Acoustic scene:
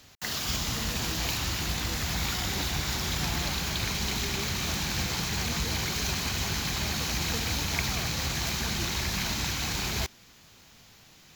park